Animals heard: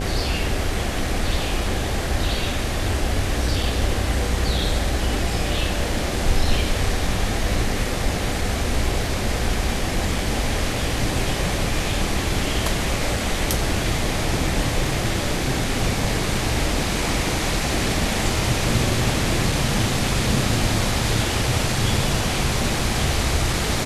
Red-eyed Vireo